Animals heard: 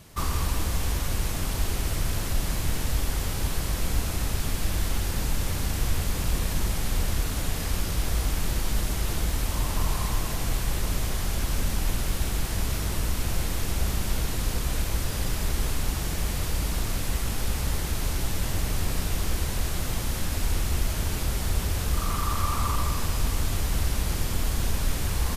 Black-throated Green Warbler, Hairy Woodpecker